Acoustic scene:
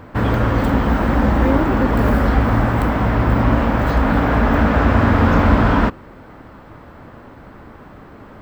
street